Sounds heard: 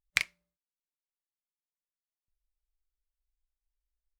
finger snapping, hands